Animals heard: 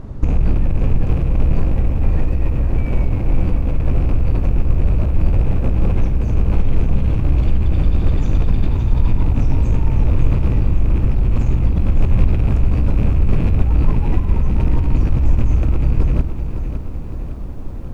Hoffmann's Woodpecker